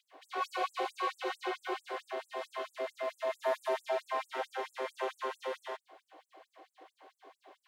Dark Scandinavian Orchestra Slow Chill Relax Mood Sad Cinematic Atmo Amb Soundscape Surround
Sad, Cinematic, Dark, Atmo, Mood, Soundscape, Slow, Surround, Chill, Orchestra, Ambient, Amb, Relax, Scandinavian, Atmosphere